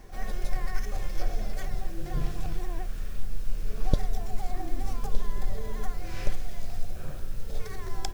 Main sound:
mosquito